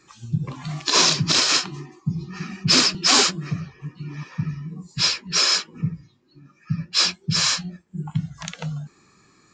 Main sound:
sniff